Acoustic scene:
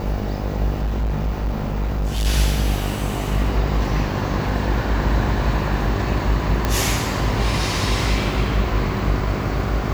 street